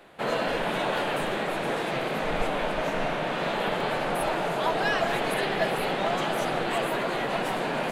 Large crowd very close
A clean raw stereo recording of about a thousand people chatting with each other. Includes distinct dialogue in American English, Iberian Spanish, French and other languages. Recorded in stereo on an H4n. The microphone was positioned inside the crowd. Recorded in a big space with huge ceilings--would be suitable for a theatre, auditorium, rally, sports game, etc., but an experienced editor might be able to make this into an outdoor scene as well. There might be minimal handling noise.
auditorium, Crowd, field-recording, indoor, indoors, inside, people, stereo, talking, theatre, voices